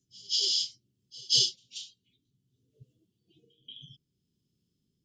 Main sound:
sniff